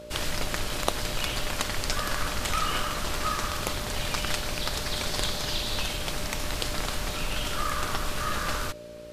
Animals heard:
American Crow, Ovenbird, Red-eyed Vireo